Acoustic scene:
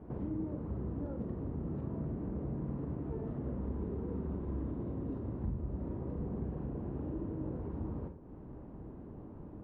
residential area